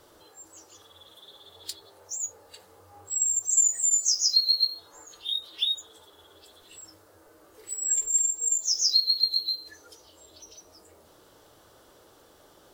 A Bluetit are singig around the birdfeding in the winter.
Mikrophones 2 OM1(line-audio)
Wind protect Röde WS8
birdfeed, soundscape, tit, Tits, tweet, whistle, zoom